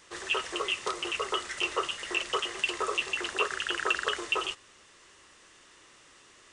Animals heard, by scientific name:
Boana faber, Boana leptolineata, Sphaenorhynchus surdus